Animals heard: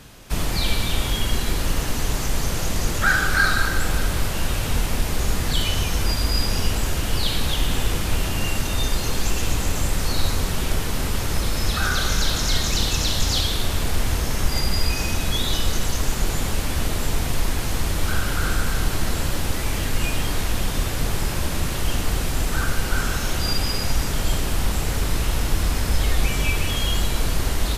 American Crow, Black-throated Green Warbler, Blackburnian Warbler, Blue-headed Vireo, Hermit Thrush, Ovenbird, Swainson's Thrush